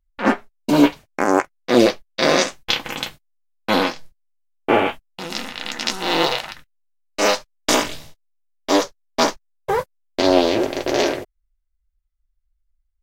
High quality studio Fart sample. From the Ultimate Fart Series. Check out the comination samples.